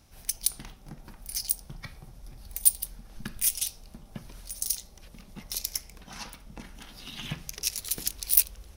picking up coins
picking up seven quarters from off of a wooden floor.
coins, currency